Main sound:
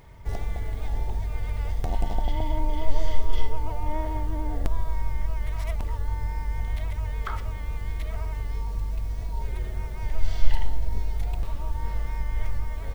mosquito